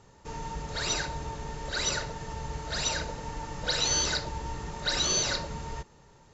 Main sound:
slide rail